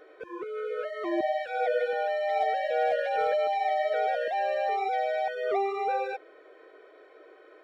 alien siren
Casio CA110 circuit bent and fed into mic input on Mac. Trimmed with Audacity. No effects.
Bent, Casio, Circuit, Hooter, Table